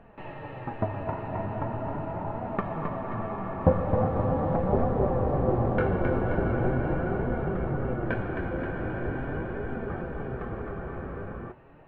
Horror CookieMonster count4
A whole ton of reverb and delay on some found-sound recordings.